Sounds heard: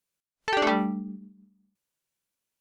telephone, alarm